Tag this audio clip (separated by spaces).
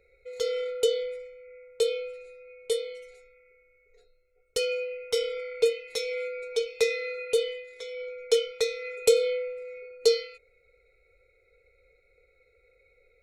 bell cow cowbell